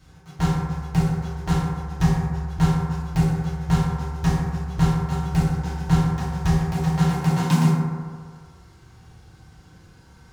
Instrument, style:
drum kit, rock